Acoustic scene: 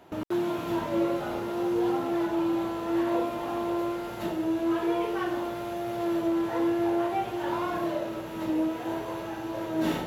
cafe